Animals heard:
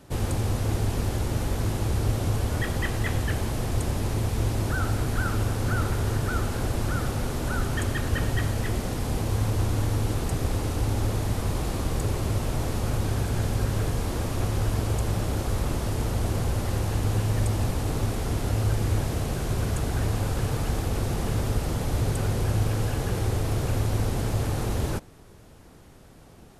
American Crow, American Robin